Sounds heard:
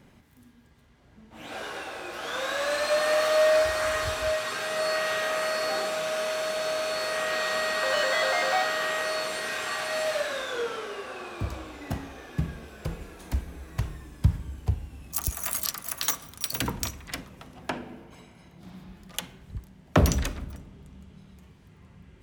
bell ringing, door open close, footsteps, keychain, vacuum cleaner